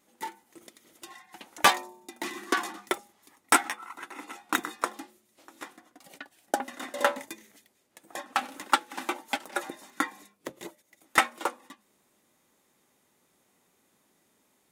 bagging alum cans 1
This is the sound of a person collecting aluminum cans and putting them into a bag.
Equipment:
Midside setup 2x Schoeps CMC 5U with Schoeps MK4 & MK8 capsules
Sound Devices 744T
beverage, hollow, recycle, tinny, trash